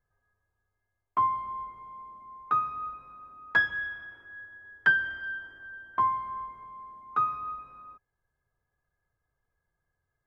Sad piano
This was created when I was messing around in garageband on Ipad.